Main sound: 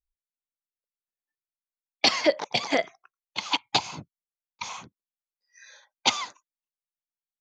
cough